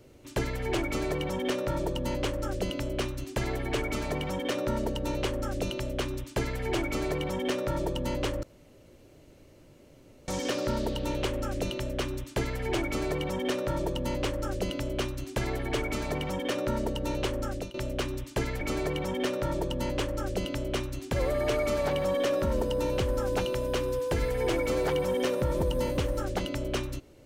sample with A key compatible with F#, 160 BPM, beat loop and a little gain to 1.3dB
clean, electro, chords, drum, bass, guitar, synth, electronic, electric